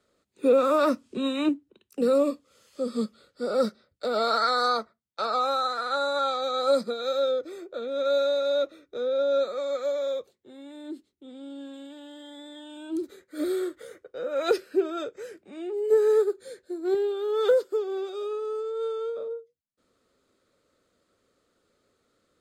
Woman moaning in pain